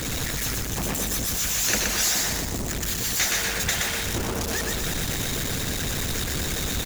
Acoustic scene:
kitchen